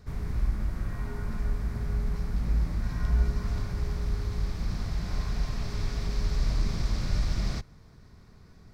Sunday afternoon in September, a backyard in the middle of town, the AEVOX IE-M stereo microphone and the Sharp Minidisk MD-DR 470H player and what do you get?: This Track!